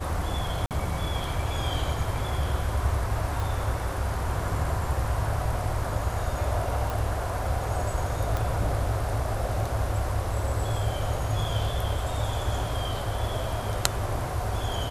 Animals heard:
Blue Jay, Pileated Woodpecker